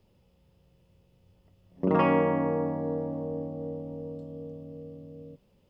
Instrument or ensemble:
electric guitar